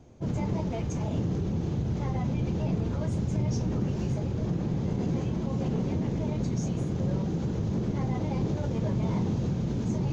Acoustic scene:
subway